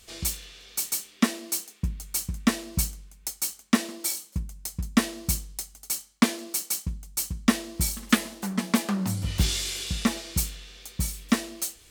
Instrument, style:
drum kit, rock